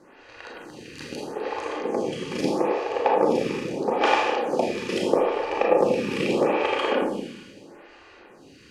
Hotel Coffeemaker 0322
Single-cup hotel room coffeemaker with drips pouring into plastic cup, pulses of steam and steam spurt at end.
liquid, steam